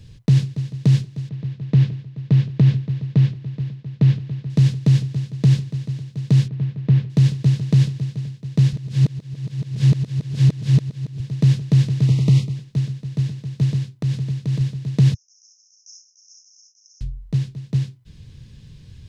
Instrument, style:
drum kit, rock